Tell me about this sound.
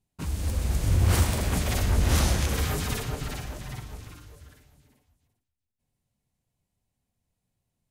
A plasma fire swoosh sound.
fire, burst, designed, crackle, glitch, whoosh, wind, crackling, intense, soundeffect, flame, sparks, swoosh, sizzles, sci-fi, spraying, design, burning, sounddesign, sfx, blowing, sizzling, fx, field-recording, flames, spark, texture, fireplace